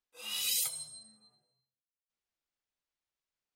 Sword Drawing 1
Sword drawing sound (medium length) with noise reduction, little bit of eq and compressor. Recorded in a construction site with portable sony digital recorder in Burnaby, BC, Canada.
I hope my sound is useful to your project!
draw, medium, metal, sword